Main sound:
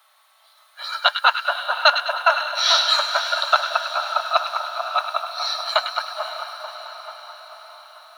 laughter